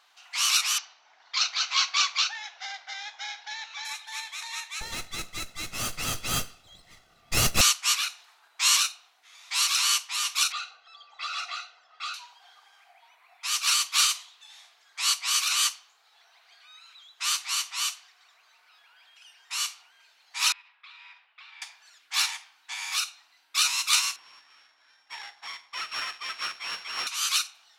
Parrots Lorikeets
The (noisy) sound of a couple of Rainbow Lorikeets (Trichoglossus haematodus) eating sunflower seeds from a feeder hung in a tree in my back yard. They were fending off some Rosella parrots who got there first. So these are the territorial/aggressive sounds of the Lorikeet, not much different from the happy/friendly Lorikeet :)
trichoglossus-haematodus, noisy, bird, h-moluccanus-subspecies, screech, avian, australian, squak, t, lorikeet, parrot